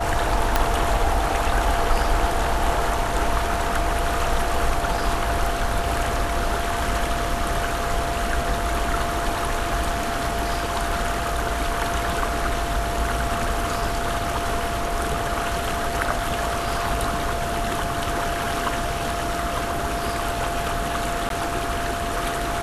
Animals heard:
American Woodcock